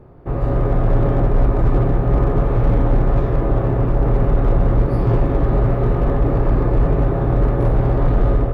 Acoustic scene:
elevator